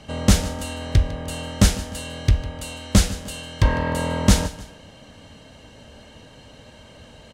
Dark drums for tense scenes.
Made in Mixcraft 8 Pro Studio.
Instruments:
Paino: Keyboard - Piano > Acoustic Piano
Kick: Percussion - Drums > Kick Drum
Snare: Percussion - Drums > Snare Drum
Cymbals: Percussion - Cymbals > Ride Cymbal
dark, loop, creepy, drum